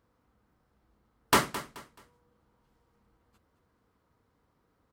balloon pop 01
balloon, bang, explode, pin, pop